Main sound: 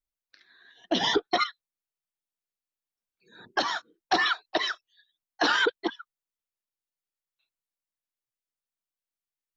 cough